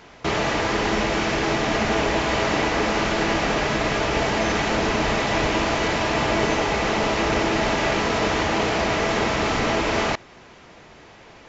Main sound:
fan